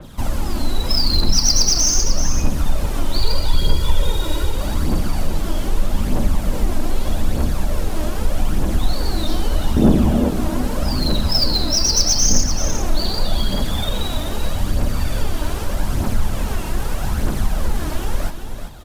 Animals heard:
Black-throated Blue Warbler, Black-throated Green Warbler, Blue Jay, Eastern Wood pewee, Hermit Thrush